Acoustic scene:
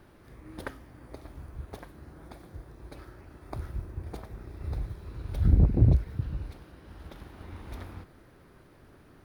residential area